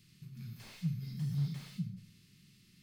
Loop2 008 Nasal (approx120bpm)
I recorded myself beatboxing with my Zoom H1 in my bathroom (for extra bass)
This is a nasal beat. Don't know the exact bpm but is very close to 120 (slightly over).